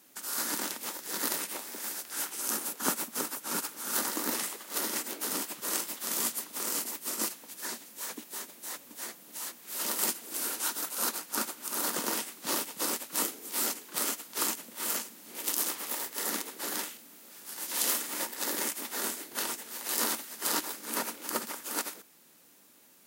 20090405.hairy.chest
close-up of the noise of my chest being scratched, stereo recording. Sennheiser MKH60 + MKH30 into Shure FP24 preamp, Edirol R09 recorder